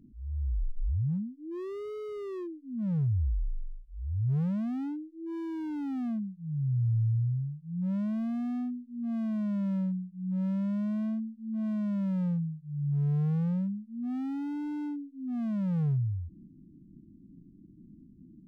happy computer
This one actually was an accident. It's like what a baby computer would do if it wanted to babble.
The sound gets higher and higher but basically repeats after some time. (at first, it doesn't)
accident, happy, sinodial, joy, babble